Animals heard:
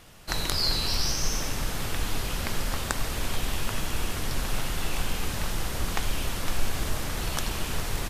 Black-throated Blue Warbler, Red-eyed Vireo